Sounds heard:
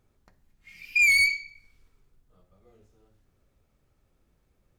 screech